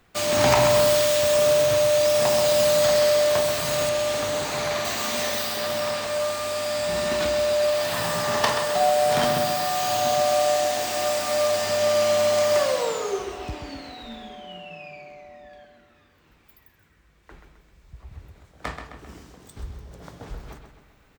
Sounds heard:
bell ringing, footsteps, vacuum cleaner